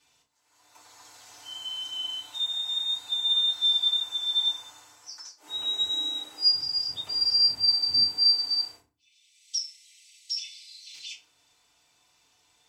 White-ThroatedSparrow1
There are a few recordings on this showing the different variations in the "Oh Canada-canada-canada" and "Old Sam Peabody-Peabody-Peabody" songs. There are also a few calls.